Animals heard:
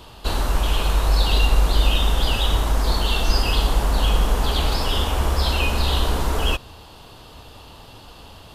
Red-eyed Vireo